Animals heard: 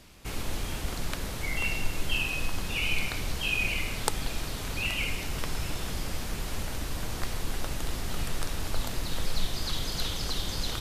American Robin, Black-throated Green Warbler, Ovenbird